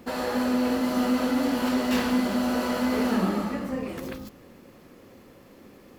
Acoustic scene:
cafe